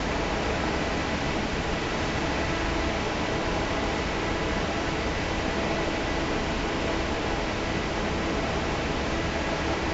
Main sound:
fan